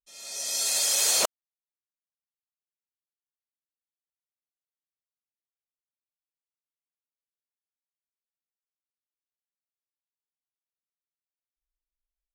Reverse Cymbals
Digital Zero